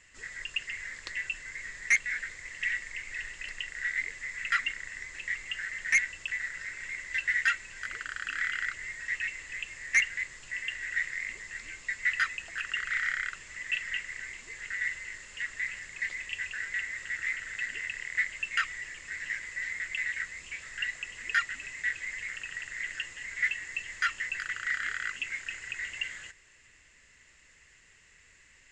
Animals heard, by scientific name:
Boana bischoffi, Leptodactylus latrans, Scinax perereca